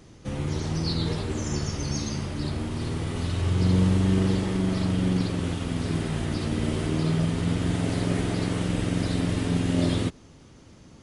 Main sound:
lawn mower